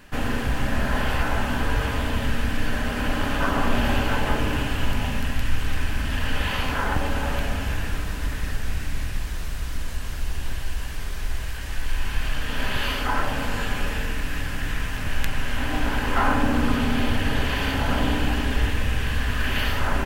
Contact mic recording of the Golden Gate Bridge in San Francisco, CA, USA at southeast suspender cluster #44. Recorded December 18, 2008 using a Sony PCM-D50 recorder with hand-held Fishman V100 piezo pickup and violin bridge.